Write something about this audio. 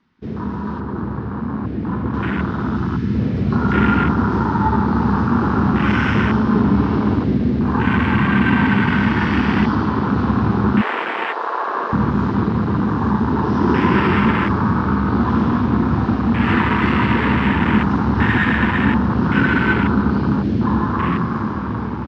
NPM07CorridorWestOfEastCourtE Still
Part of the Dallas Toulon Soundscape Exchange Project. A recording of the corridor just west of the east court at NorthPark Mall in Dallas, TX on a Saturday afternoon (about 2-3pm). Unfortunately, there is a bit of reverberation, but there aren’t many places in NorthPark Mall that don’t have it. Recorded with a Zoom H1 Handy Recorder on tripod facing east. Density: 7 Polyphony: 2 Busyness: 5 Order to Chaos: 3
tx, mall, west, northpark, field-recording, corridor, east, texas, dallas, court